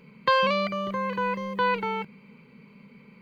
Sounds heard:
electric guitar, guitar, plucked string instrument, musical instrument, music